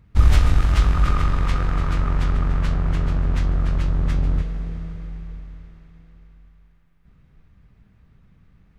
Cinematic Impact 03
boom, boomer, cinematic, design, effect, film, Free, game, hit, Impact, inception, intro, movie, Tension, title, trailer, video